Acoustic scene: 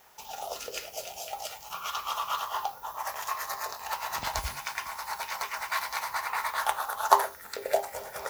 restroom